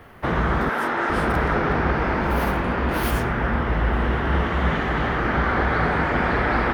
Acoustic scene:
street